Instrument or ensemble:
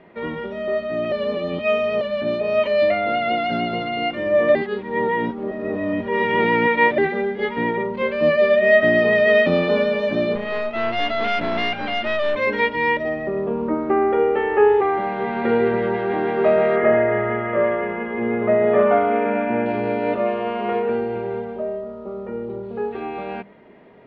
accompanied violin